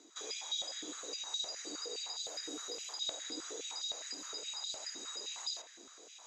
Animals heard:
Hauxwell's Thrush